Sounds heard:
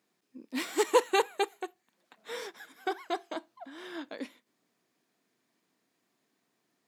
laughter, human voice